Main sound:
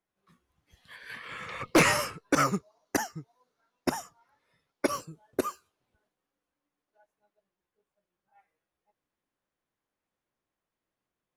cough